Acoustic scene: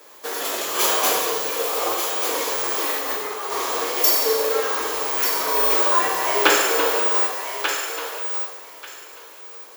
cafe